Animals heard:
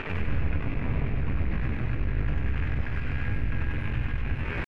Hermit Thrush, Northern Parula